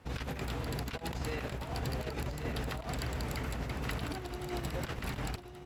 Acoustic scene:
crowded indoor